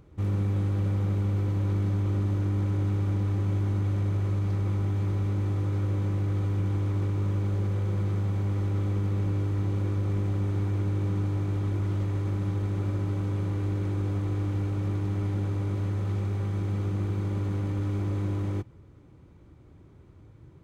This recording is of my microwave cooking, including the ping from the timer. The sound is a low rumble as its operational for about 45 seconds then there's the microwave time ping's to mark the end of the timer.
It was recorded using the XYH-6 Microphone on my Zoom H6.
Compression and clip gain was used during post.
ZOOM-H6, Machine, Appliance, ping, Microwave, Kitchen, Hum, Household, Cooking, Beep, rumble